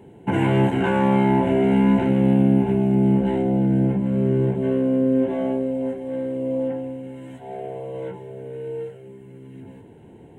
Cello Play C - 05
Recording of a Cello improvising with the note C
Acoustic, Instruments, Cello